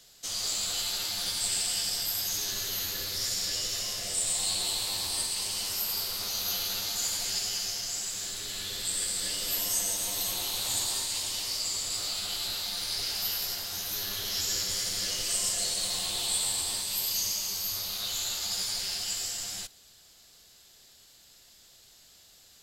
cine background3
made with vst instruments
mood, music, trailer, scary, movie, drone, suspense, film, space, thrill, atmosphere, pad, hollywood, horror, ambient, background-sound, drama, background, cinematic, dramatic, dark, thiller, sci-fi, ambience, deep, soundscape, spooky